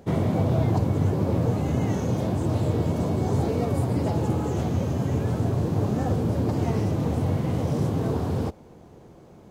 An atmos recording of Green Park, London during the daytime in summer.
If you would like to support me please visit my buymeacoffee page below.
Buy Me A Coffee
Piccadilly, Town, Park, Crowds, Atmosphere, City, Ambience, Green-Park, Westminster, People, Central-London, Tourists, London, Field-Recording, Atmos